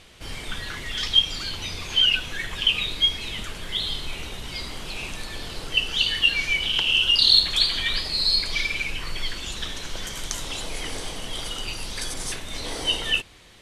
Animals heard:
Apapane